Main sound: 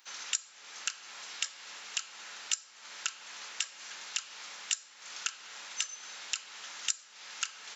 valve